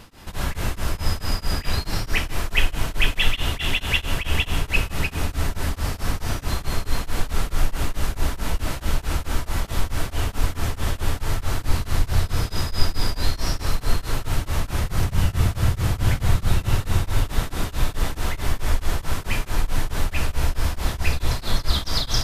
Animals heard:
Black-throated Green Warbler, Ovenbird, Scarlet Tanager